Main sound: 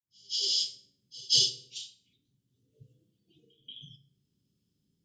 sniff